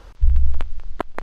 recording of the hiss created by a needle being placed on an old record; not processed
click, field-recording, hiss, needle, turntable